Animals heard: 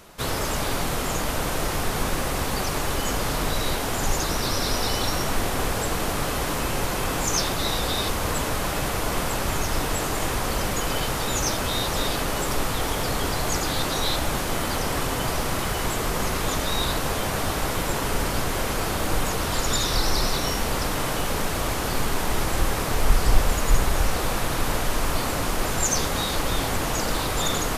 MacGillivray's Warbler, Mountain Chickadee, Red-breasted Nuthatch